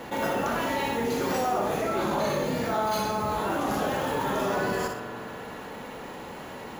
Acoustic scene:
cafe